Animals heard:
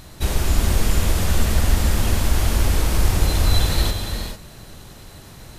Black-throated Blue Warbler, Blackburnian Warbler, Eastern Wood pewee